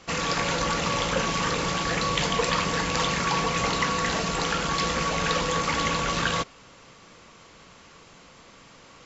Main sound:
pump